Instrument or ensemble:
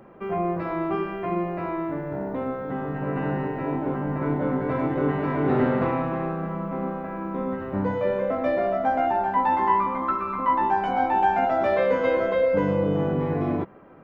solo piano